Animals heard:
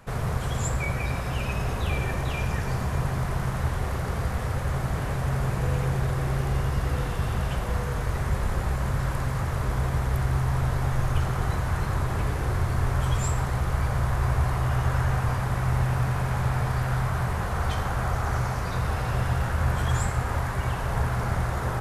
Baltimore Oriole, Common Grackle